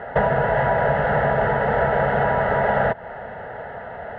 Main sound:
fan